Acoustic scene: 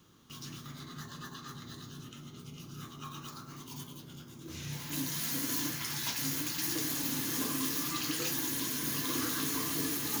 restroom